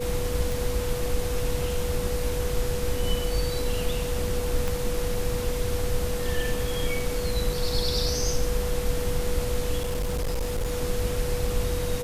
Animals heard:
Black-throated Blue Warbler, Hermit Thrush, Red-eyed Vireo